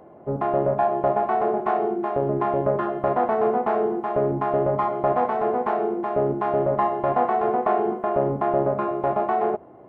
the bleeps
Loop phrase made with Korg Triton patch.